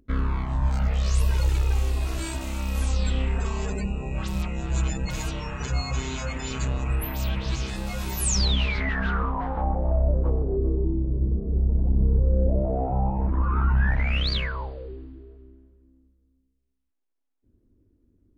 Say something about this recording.
8 measure pedal on C using Korg Wavestation and .com modular